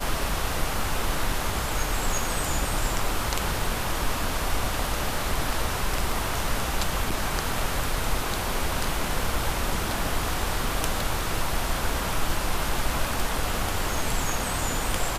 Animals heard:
Blackburnian Warbler